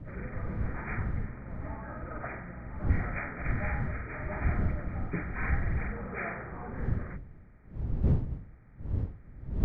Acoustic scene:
restaurant